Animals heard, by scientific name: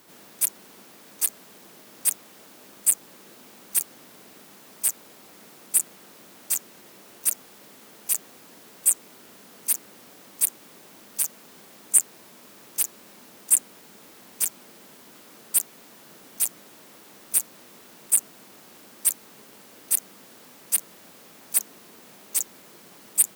Eupholidoptera schmidti